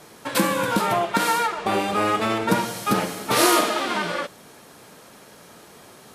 130615-brass band chiado 01
a brass band plays live for free
brass, chiado, portugal, band, lisboa